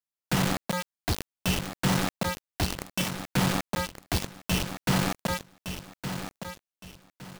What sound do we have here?
manneken+drum
beat, beats, bigbeat, breakbeat, drum, drum-loop, drumloop, drumloops, drums, idm, quantized